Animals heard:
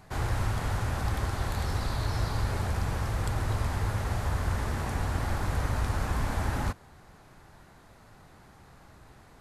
Common Yellowthroat